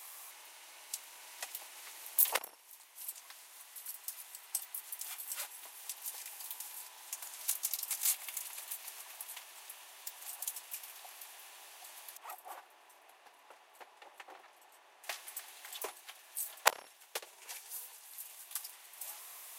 A recording of using the drive through ATM. Sorry for the distortion, perfect example of having the levels far too high.